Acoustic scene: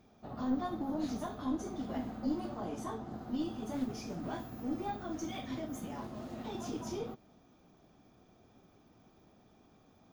bus